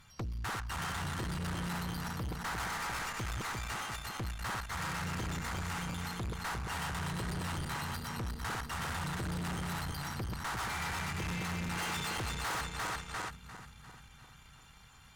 Different game loop for level 5 'ภูเขาไฟหิมะ' Hỏa Tuyết Sơn of game Đôn Hổ (I not like first loop). Create use Garageband and World Music Jam Pak. 2021.01.24 11:14
Combine with part 2 for complete loop for RGP game: